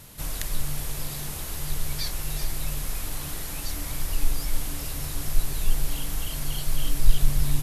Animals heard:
Black Francolin, Hawaii Amakihi